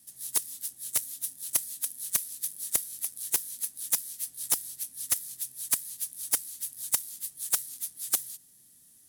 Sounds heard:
rattle (instrument), percussion, musical instrument, music